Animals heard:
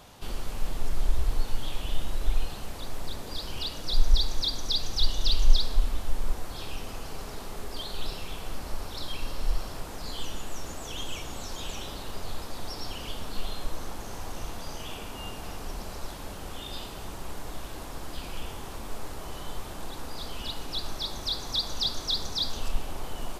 Black-and-white Warbler, Chestnut-sided Warbler, Eastern Wood pewee, Evening Grosbeak, Ovenbird, Pine Warbler, Red-eyed Vireo